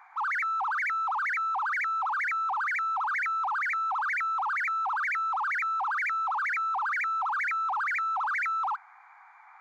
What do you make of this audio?
archi scifi alarm danger 11
Science fiction alarm indicating danger. Synthesized with KarmaFX.